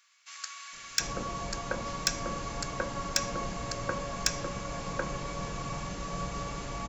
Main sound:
valve